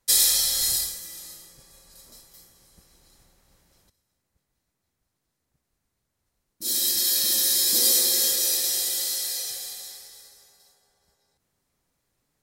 Ride cymbal with rivets
An 18 inch Masterwork Jazz Master crash ride played a couple of strikes with stick, then with hand to get just the sizzling sound. At the end are two samples with surreal effects.
sizzle, rivets, masterwork, jazz, cymbal, cymbals, ride, drums, crash, sizzling